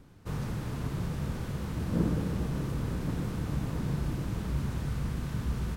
Distant Thunder
Stereo recording in a farm on iPhone SE with Zoom iQ5 and HandyRec. App.
ambience, farm, field-recording, hong-kong, nature, thunder